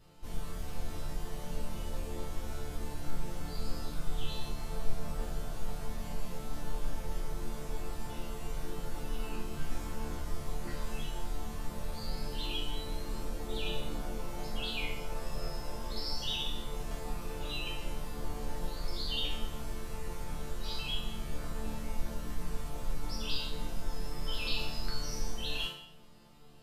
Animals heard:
Black-throated Green Warbler, Eastern Wood pewee, Red-eyed Vireo